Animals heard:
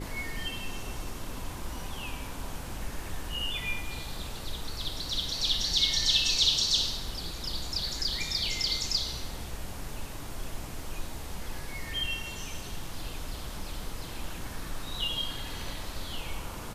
Ovenbird, Veery, Wood Thrush